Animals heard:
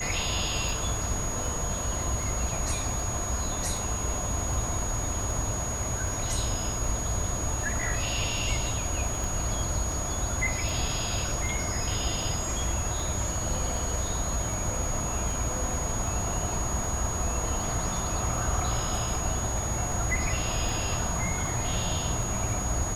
European Starling, Red-winged Blackbird, Song Sparrow